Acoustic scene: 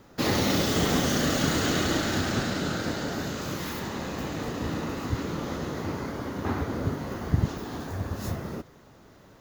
residential area